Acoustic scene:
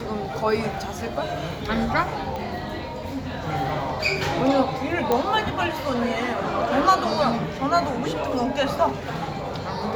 crowded indoor